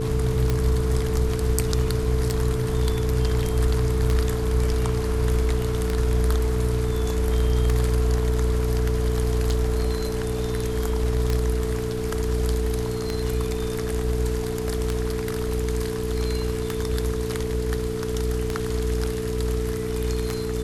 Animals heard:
Black-capped Chickadee